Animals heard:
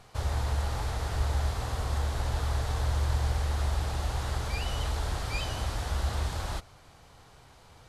Blue Jay